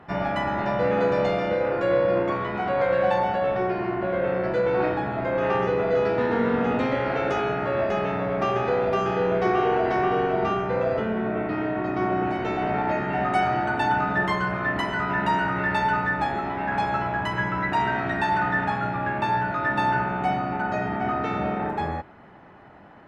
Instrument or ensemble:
solo piano